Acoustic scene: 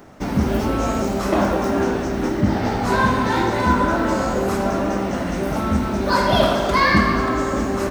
cafe